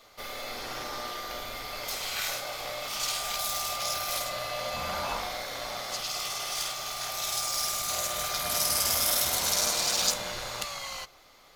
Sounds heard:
engine